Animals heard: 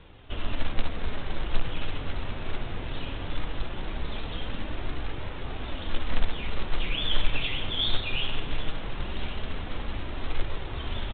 Blue-headed Vireo, Scarlet Tanager